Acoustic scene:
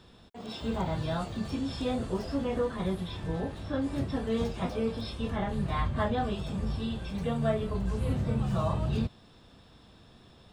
bus